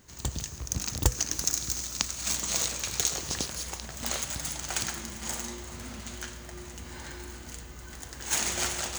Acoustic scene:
elevator